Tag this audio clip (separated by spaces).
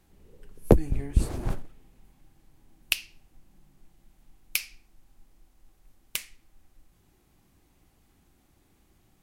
finger snap snapping